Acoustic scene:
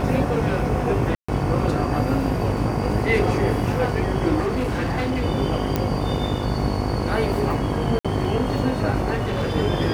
subway